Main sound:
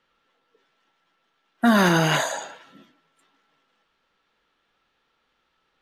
sigh